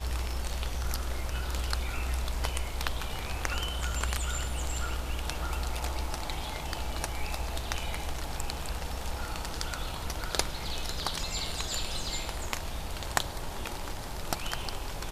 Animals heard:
American Crow, American Robin, Black-throated Green Warbler, Blackburnian Warbler, Great Crested Flycatcher, Ovenbird, Red-eyed Vireo